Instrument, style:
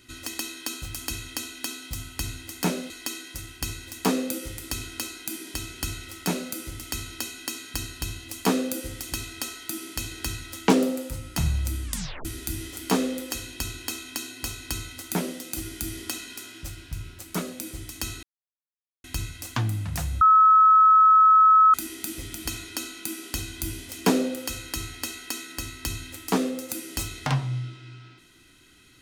drum kit, latin